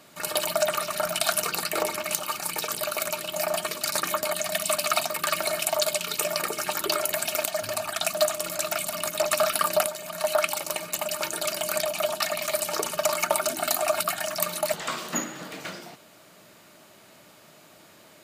Broken mens toilet. Water keeps on running. 30s.